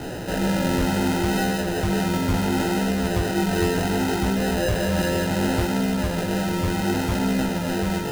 enigmatic adventure
An easy listening background soundtrack with strings and simple electronic motives. A new case is to be solved by the great Detective, whose name is being kept in secret...